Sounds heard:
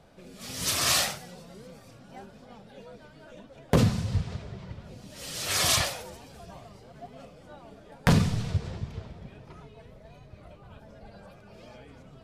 fireworks, explosion